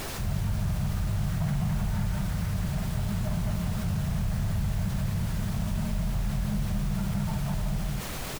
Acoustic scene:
bus